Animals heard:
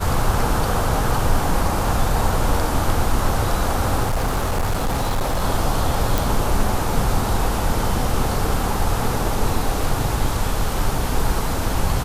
Ovenbird